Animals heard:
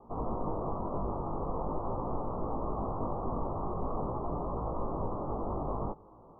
Chestnut-sided Warbler, Rose-breasted Grosbeak, Veery